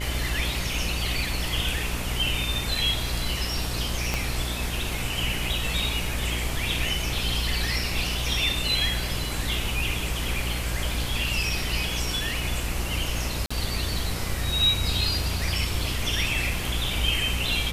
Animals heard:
American Robin, Hermit Thrush, Hermit Warbler